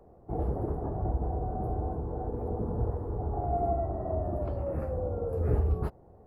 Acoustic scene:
bus